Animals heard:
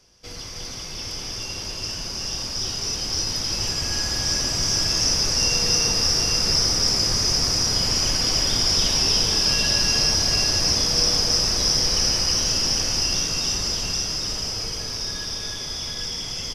Black-throated Antbird, Buff-throated Saltator, Chestnut-winged Foliage-gleaner, Plumbeous Pigeon, Striped Cuckoo, White-winged Becard